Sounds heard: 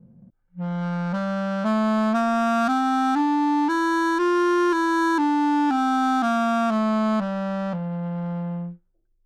wind instrument and woodwind instrument, musical instrument, music